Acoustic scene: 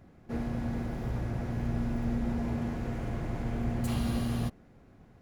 subway